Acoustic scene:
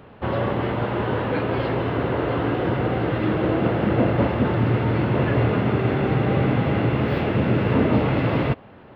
subway